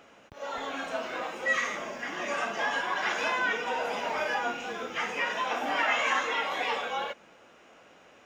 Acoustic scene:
restaurant